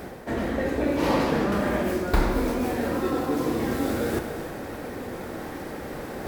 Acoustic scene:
crowded indoor